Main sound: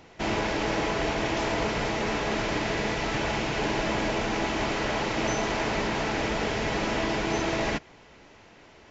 fan